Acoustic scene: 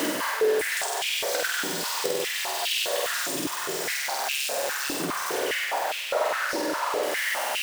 restroom